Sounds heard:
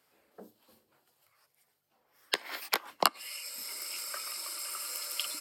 running water